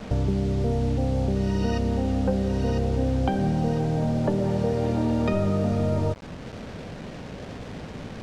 Ambiance guitar X1 - Ambiance music track,
Ace, Ambiance, ambient, atmosphere, effect, electronic, guitar, Loop, loopmusic, music, original, Piano, sample, sound, soundtrack, stab, stabs, track